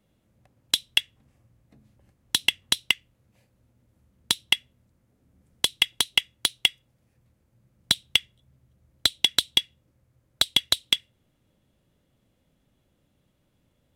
Mysound-IDES-FR-cricket1
A small metal object which French soldiers used to signal to one another in WWII.
Paris, cricket, IDES, WWII, France, signal, school